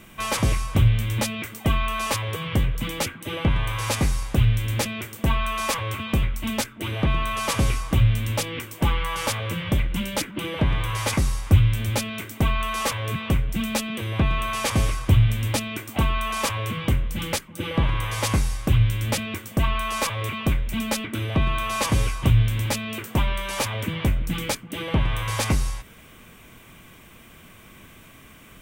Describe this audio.
Rocky Loop
Here is a loop I created sometime ago when mocking about with Headcase, a VST amp sim (actually pedals, amp, cabs, rack effects... It has got it all! And you can load and tweak amp presents OR design your own - how cool is that?)
Get the demo here, and if you like it, buy it!
Anyway...
I plugged my Korg Monotron into my laptop sound input - This is a very basic mini-synth. With a sensi-strip that dubs as a keyboard for playing but is only about 2 inch long, if that...
This shows you how small it is
Basically, you can get some cool tones, but there are no envelops for volume or filter, so all you get out of it are really different 'flavours' of beeps. (pretty boring, unless you use effects).
You can also use the knobs for filter and frequency sweeps, etc. But considering how small it is, all you are going to be able to do is hold a note and do a sweep.
You really want to connect this to some effects, which is what I did.
I used Ableton Live's own envelope filter (for wah effect)